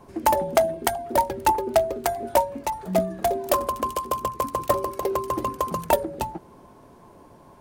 Barton Springs Marimba
Kids playing a marimba in a playground at Barton Springs, Austin, Texas
Recorded 2015-01-24 17-06-43
austin, barton-springs, marimba, playground, texas